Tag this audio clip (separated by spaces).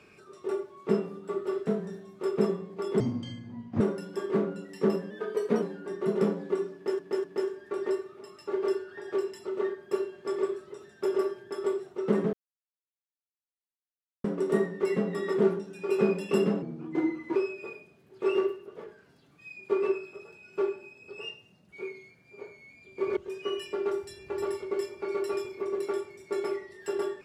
zoom sanja japan flute drum asakusa percussion matsuri field-recording tokyo street traditional japanese music h4 festival